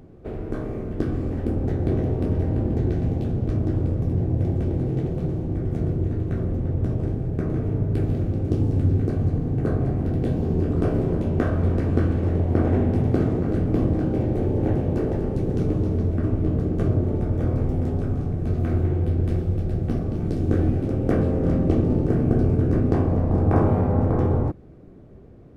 Tapping on a metal statue 01 FX GRM
Recorded on SONY PCM-D50 in Prague 8 - Palmovka.
Aleff
abstract, ambient, bronze, drum, field-recorging, fx, groovy, improvised, INA-GRM, industrial, metal, soundscape, statue, tapping